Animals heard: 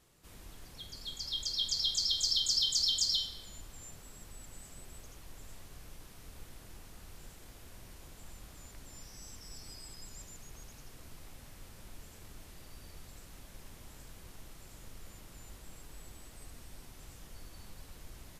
Black-throated Green Warbler, Golden-crowned Kinglet, Ovenbird